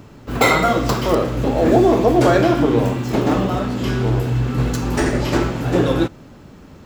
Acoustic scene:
cafe